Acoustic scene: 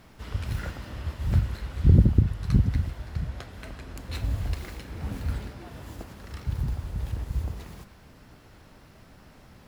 residential area